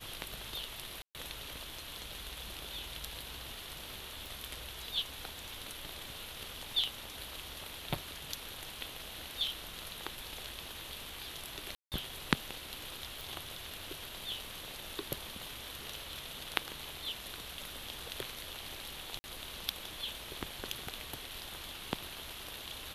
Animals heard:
Hawaii Amakihi